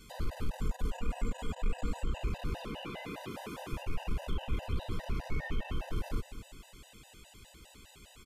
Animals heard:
American Robin, Black-and-white Warbler, Black-throated Blue Warbler, Ovenbird, Scarlet Tanager, Wood Thrush